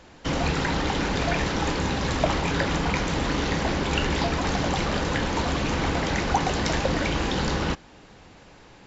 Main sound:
pump